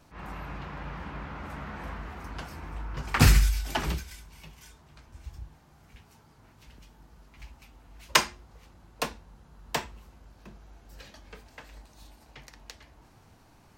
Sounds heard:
footsteps, light switch, window open close